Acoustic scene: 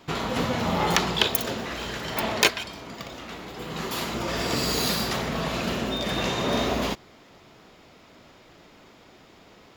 restaurant